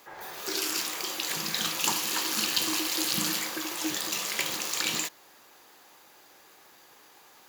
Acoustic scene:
restroom